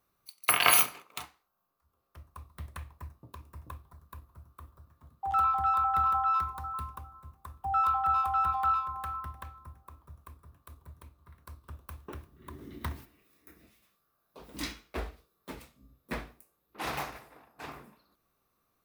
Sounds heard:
footsteps, keyboard typing, keychain, phone ringing, window open close